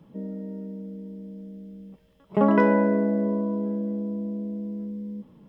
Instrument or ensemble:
electric guitar